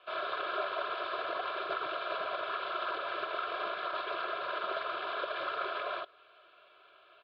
Eight minutes of flowing water (close-up), with small dogs barking every now and then. The title of the sample 'acequia' is the Spanish word for a community operated waterway used for irrigation. Recorded at night near Carcabuey (Cordoba, S Spain) with a pair of Shure WL183 mics, Fel preamp, and Olympus LS10 recorder